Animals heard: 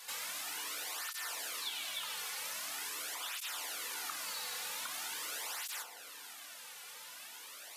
Blue-headed Vireo, Red-eyed Vireo